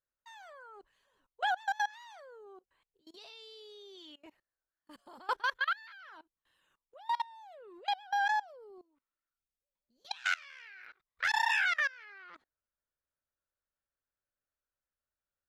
AS069238 yeah
voice of user AS069238